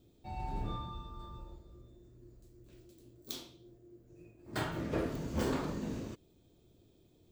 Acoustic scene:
elevator